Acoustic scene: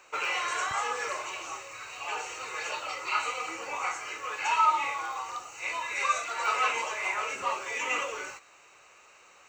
restaurant